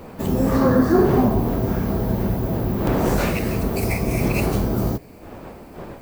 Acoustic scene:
elevator